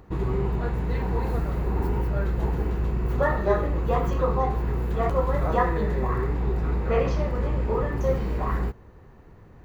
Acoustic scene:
subway